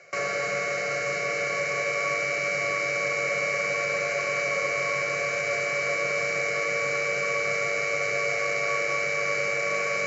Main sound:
pump